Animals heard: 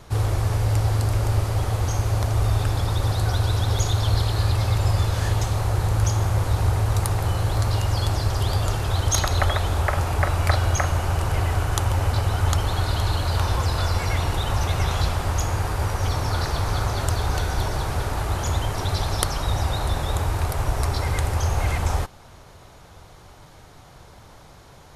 American Goldfinch, Downy Woodpecker, Red-winged Blackbird, Swamp Sparrow, White-breasted Nuthatch, Yellow-bellied Sapsucker